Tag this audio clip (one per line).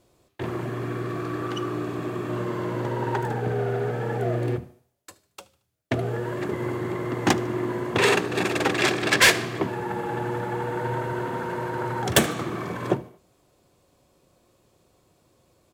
Industrial
Machinery
Mechanical
Metal
Metallic
Robot
Scifi